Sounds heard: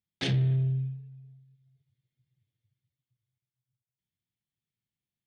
guitar, plucked string instrument, musical instrument, music